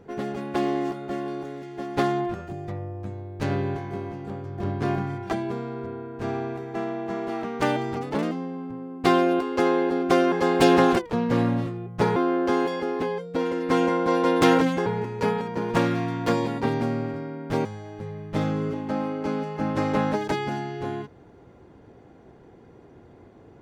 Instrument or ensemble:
acoustic guitar